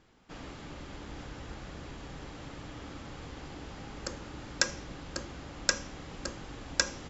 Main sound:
valve